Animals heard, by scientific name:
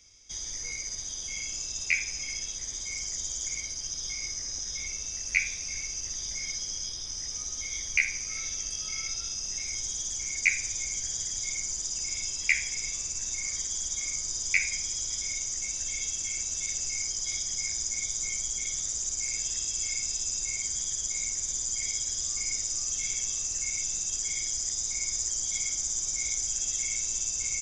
Pithecopus azureus